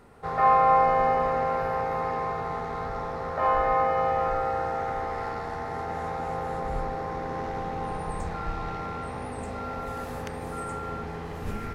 Bell Tower at NC State University
Bell tower chiming.
NC-State, Bells, Chime, Ring, Bell, Time, NCSU, Tower, NC-State-University